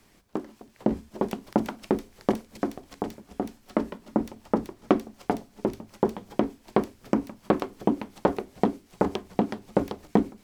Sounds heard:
run